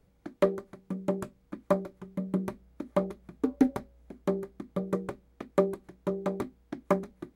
Binaural Bongos (mic test)
Testing the Sennheiser MKE 2002 Binaural Microphones (circa 1973), playing bongos resting on my lap. The microphones are designed to be mounted either on a dummy head or - as I use them here - a user's own ears.
Binaural recordings require headphones for full effect.
binaural, bongos, microphones